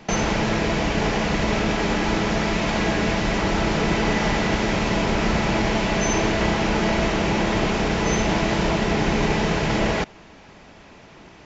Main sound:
fan